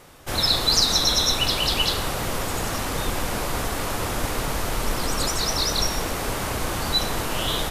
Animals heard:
Fox Sparrow, Lazuli Bunting, MacGillivray's Warbler, Mountain Chickadee